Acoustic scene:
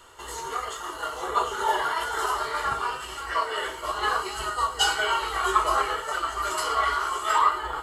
crowded indoor